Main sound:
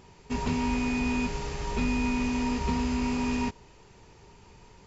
slide rail